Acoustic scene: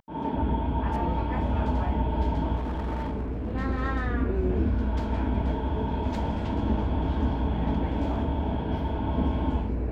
subway